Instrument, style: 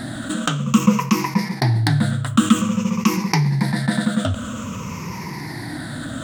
drum kit, funk